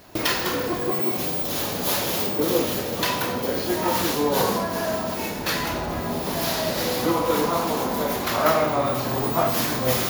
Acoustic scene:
cafe